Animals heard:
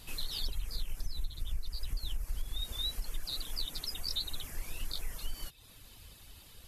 Eurasian Skylark